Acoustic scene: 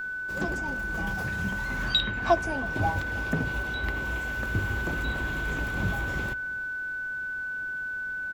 bus